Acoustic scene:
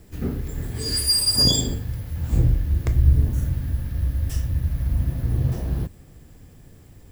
elevator